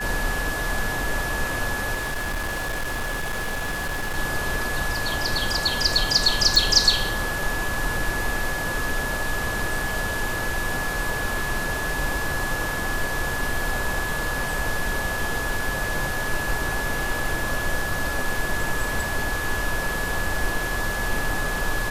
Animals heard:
Ovenbird